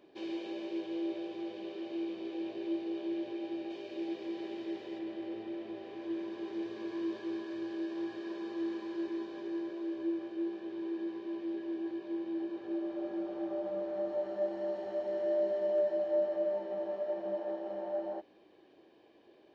Ambient Wave 7
This sound or sounds was created through the help of VST's, time shifting, parametric EQ, cutting, sampling, layering and many other methods of sound manipulation.
Any amount donated is greatly appreciated and words can't show how much I appreciate you. Thank you for reading.
abcel, awesome, beautiful, chords, cool, cuts, edits, extreme, game, loading, long, longer, loop, loud, lovely, music, pauls, processed, project, reverb, reverbed, samples, screen, sounds, stretched